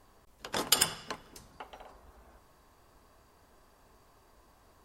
Door, Church, Open, B
Second raw audio of opening a wooden church door with a metal handle.
An example of how you might credit is by putting this in the description/credits: